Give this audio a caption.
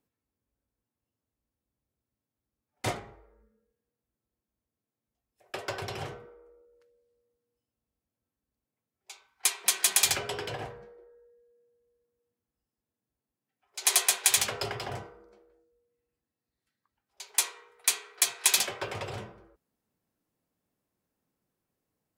Turnstile RX
Weird old turnstile that I found at this place while I was booming for a movie. Hearty metallic ratcheting and clunking sounds.